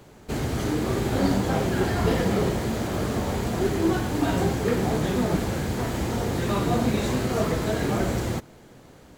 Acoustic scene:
crowded indoor